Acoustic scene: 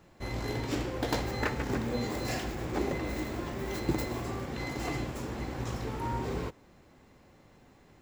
restaurant